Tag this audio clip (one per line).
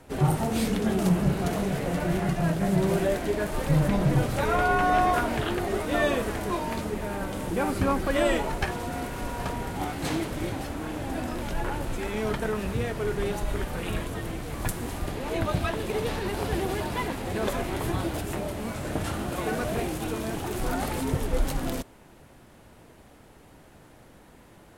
alfonso
chile
commerce
meiggs
paseo
retail
salvador
san
sanfuentes
santiago
street
trade